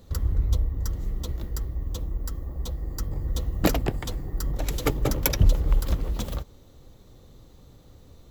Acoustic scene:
car